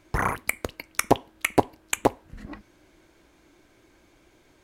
my hiphop beat
beat box loop
beat, beatbox, box, dare-19, hit, human, perc, percussion